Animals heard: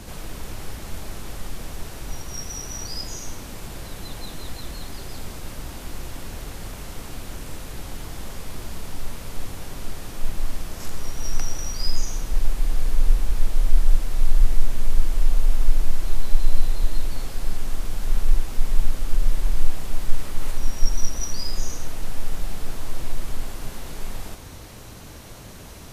Black-throated Green Warbler, Yellow-rumped Warbler